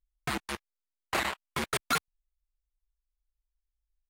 Glitch Kill
A few sample cuts from my song The Man (totally processed)
breakcore, glitch